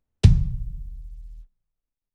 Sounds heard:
bass drum, drum, percussion, musical instrument, music